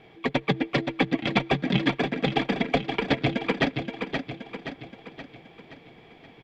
guit rithm
Rhythmic loop with my guitar. Logic
120-bpm, guitar, loop, rhythm